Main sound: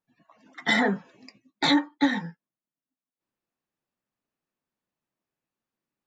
throat clearing